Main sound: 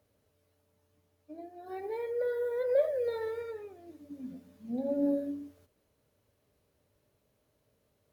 sigh